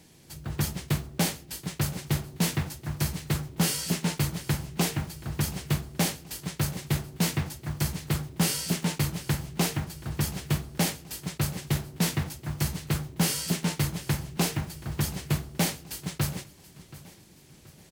Real drums loop 100 BPM (i recorded it)
drum, drums